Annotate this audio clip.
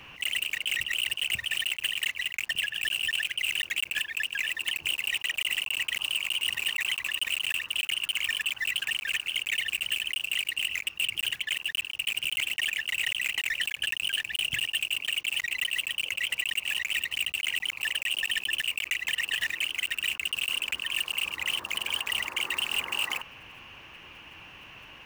frogs in the ditch along Jonkershoek Road, Stellenbosch, Western Cape